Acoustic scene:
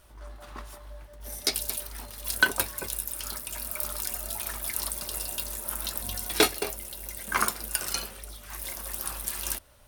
kitchen